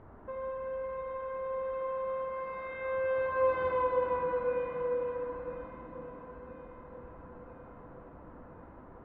Horn Doppler 01
A recording of a passing car and its horn.
Recorded with a "zoom - H4n"